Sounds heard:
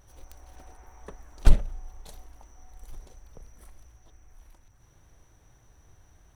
cricket, insect, wild animals, animal